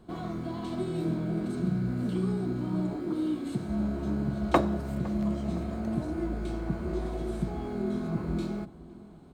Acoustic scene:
restaurant